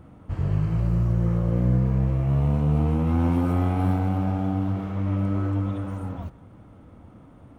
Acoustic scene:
street